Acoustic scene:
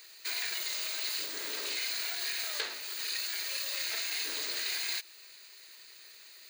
kitchen